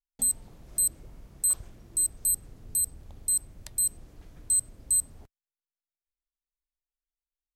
Sound of an electrocardiogram made with a digital watch.
watch, digital, electrocardiogram